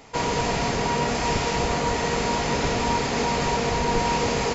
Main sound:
fan